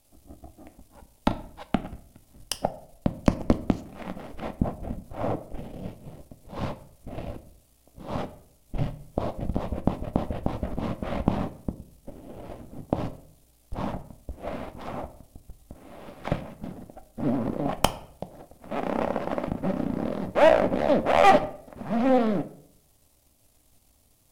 touching a plastic ruler
ambient, contact-mic, perception